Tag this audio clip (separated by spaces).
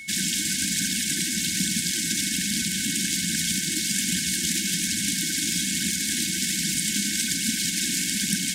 Stream River Creek Background Waterfall Splash Flow Dam Nature Water Ambience Mortar